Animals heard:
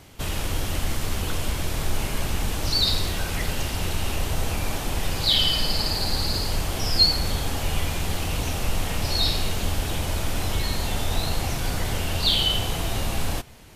Blue-headed Vireo, Eastern Wood pewee, Ovenbird, Pine Warbler, Red-winged Blackbird